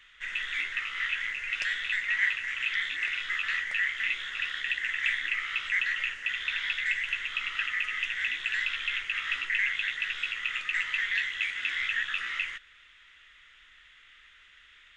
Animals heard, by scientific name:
Boana bischoffi, Leptodactylus latrans, Scinax perereca, Sphaenorhynchus surdus